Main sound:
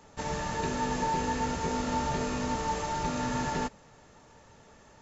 slide rail